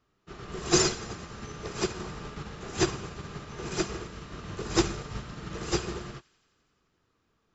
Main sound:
slide rail